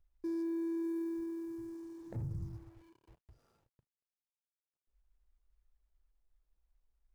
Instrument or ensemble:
mbira dzavadzimu nyamaropa